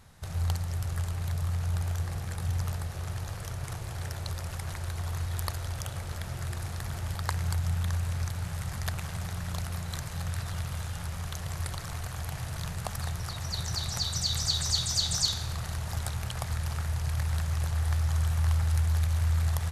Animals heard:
Ovenbird